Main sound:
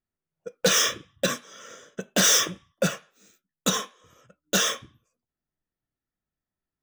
cough